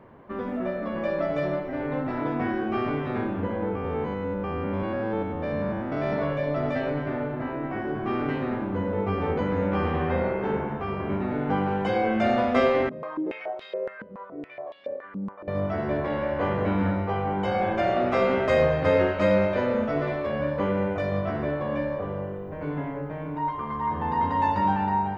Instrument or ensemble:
solo piano